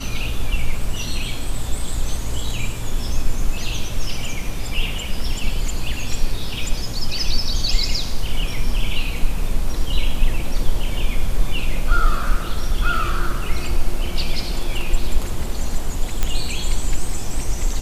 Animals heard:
American Crow, American Robin, Black-and-white Warbler, Blue Jay, Chestnut-sided Warbler, Hairy Woodpecker, Pine Warbler, Red-eyed Vireo